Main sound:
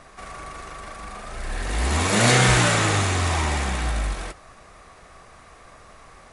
car